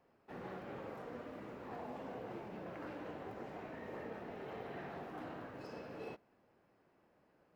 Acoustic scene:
crowded indoor